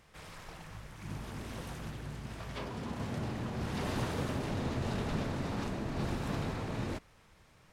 Duna River Ship Beach ZOOM0003
River Ship Beach
Ship, Peoples, beach, soundscape, field-recording, Humans, waves, Peaceful